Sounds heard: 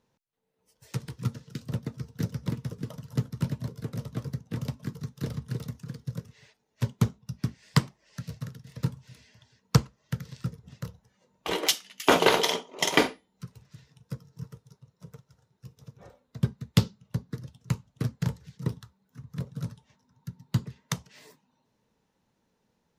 keyboard typing, keychain